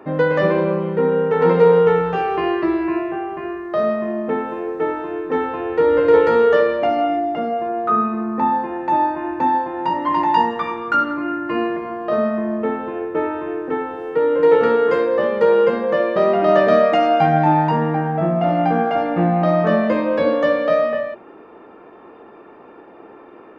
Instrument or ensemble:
solo piano